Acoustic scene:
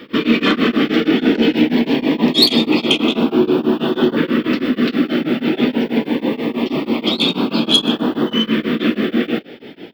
park